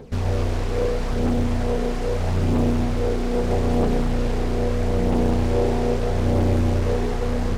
speed boat outboard int cabin high gear facing closed bow
boat, cabin, high, int, outboard, speed